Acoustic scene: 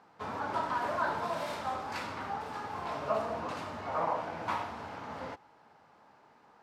cafe